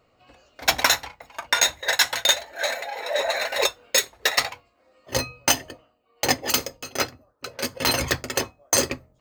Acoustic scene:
kitchen